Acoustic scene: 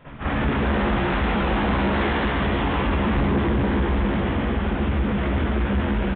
street